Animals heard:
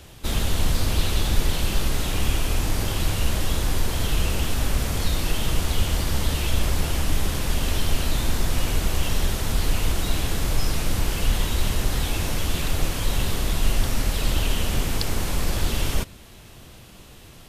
Red-eyed Vireo